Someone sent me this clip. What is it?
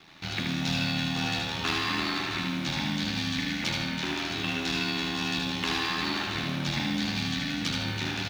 cool music in garage band ....... i am runing out of ideas ..... bye